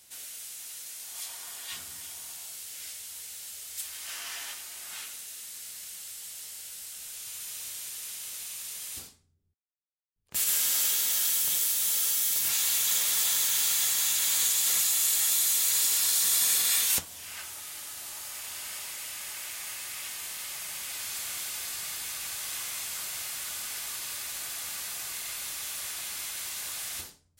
Using a plasma cutter to cut a metal plate in pieces.